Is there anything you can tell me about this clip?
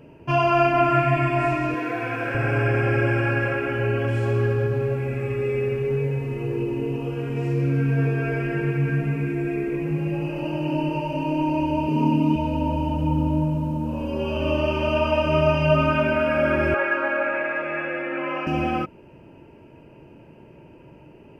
voz na basílica arranjada
reversal a song for a wedding in a church
church, reversal, singing